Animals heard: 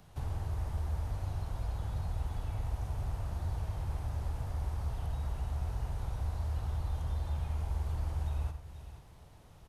Red-eyed Vireo, Veery